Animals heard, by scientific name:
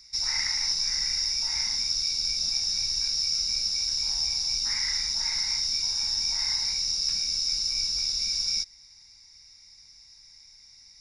Boana albopunctata